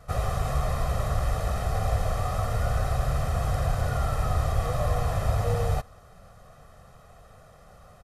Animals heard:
Mourning Dove